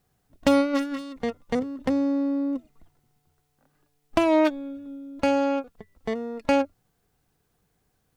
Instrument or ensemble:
acoustic guitar